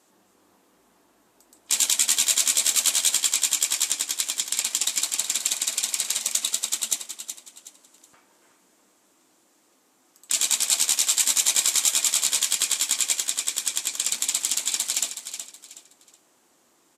Split Flap Display
Split display flap like you would find at a train station for arriving and departing trains, or a clock readout.